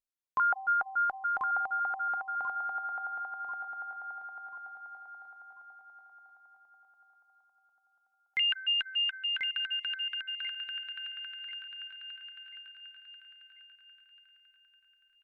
EVOLUTION EVS-1 PATCH 097
Preset sound from the Evolution EVS-1 synthesizer, a peculiar and rather unique instrument which employed both FM and subtractive synthesis. This pulsed sound is a multisample at different octaves.
evolution, evs-1, gated, patch, preset, pulse, pulsed, synth, synthesizer